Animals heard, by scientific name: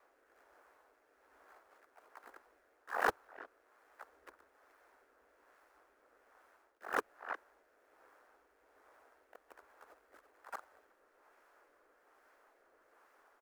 Melanogryllus desertus